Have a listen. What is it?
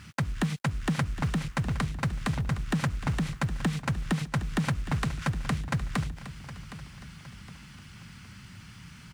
FL Drum Loop 01 Version2
awesome, bass, beat, cool, drum, drums, effect, fl, fruity, fruityloops, great, hat, kick, library, loops, music, short, simple, soundeffect